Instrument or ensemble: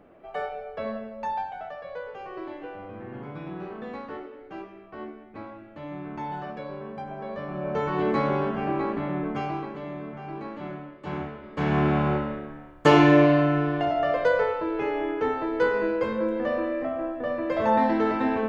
solo piano